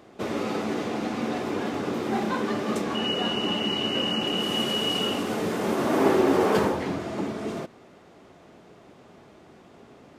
Boarding Underground Train and short stop
A recent visit to London and I recorded these sounds with my iphone4 for a project, they aren't the highest of quality (limited by the mic quality on the phone) but they give a good indication and could probably benefit from some EQ to make it sound better.
national, train, rail, train-stop, footsteps, underground, boarding, announcement, london, station